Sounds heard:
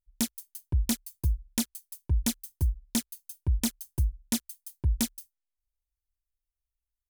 drum kit, percussion, musical instrument, music